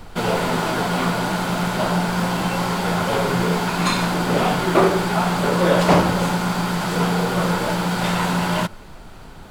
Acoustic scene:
cafe